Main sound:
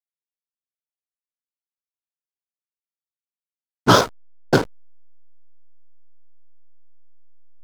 cough